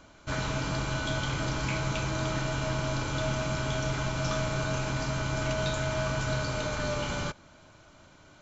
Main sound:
pump